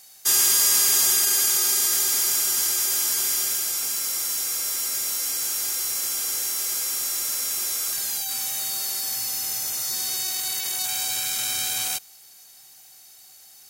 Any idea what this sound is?
VCS3 Sound 11
Sounds made with the legendary VCS3 synthesizer in the Lindblad Studio at Gothenborg Academy of Music and Drama, 2011.12.09
A sound with a screaming, alarm-like character.